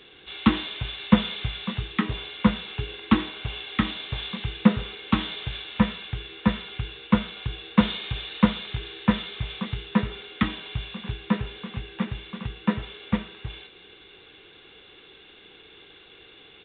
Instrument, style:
drum kit, rock